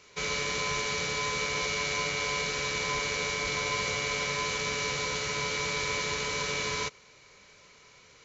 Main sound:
pump